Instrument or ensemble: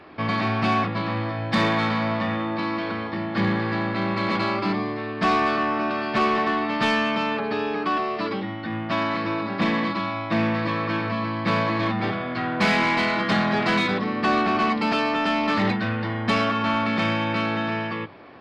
acoustic guitar